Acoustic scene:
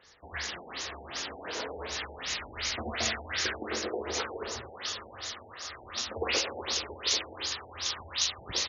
restroom